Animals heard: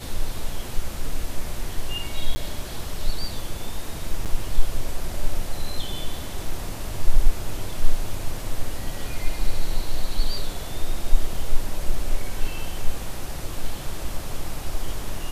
Eastern Wood pewee, Ovenbird, Pine Warbler, Wood Thrush